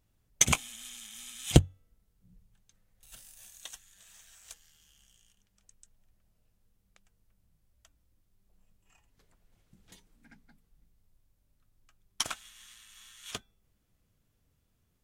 A medium format camera. Shutter release at 1 second.
camera, format, mechanic, medium, old, relase, shutter